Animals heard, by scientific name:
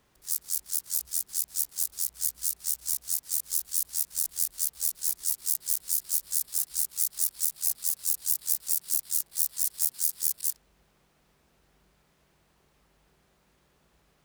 Chorthippus vagans